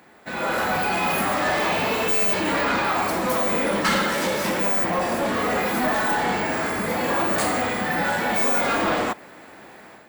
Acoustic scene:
cafe